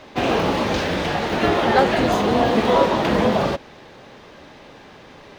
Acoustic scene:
subway station